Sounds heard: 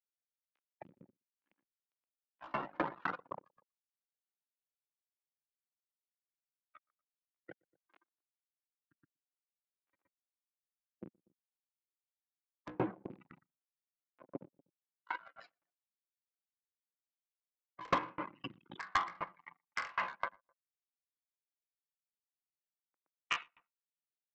cutlery dishes, door open close, footsteps